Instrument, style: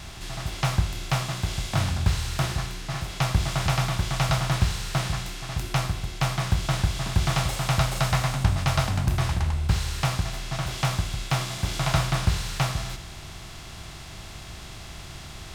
drum kit, afrobeat